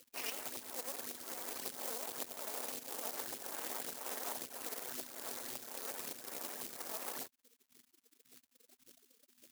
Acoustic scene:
street